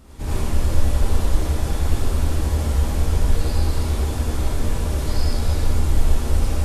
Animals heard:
Eastern Phoebe